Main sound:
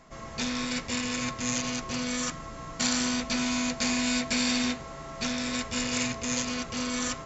slide rail